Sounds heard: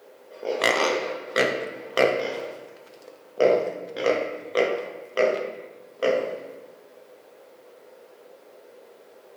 livestock and farm animals and working animals, animal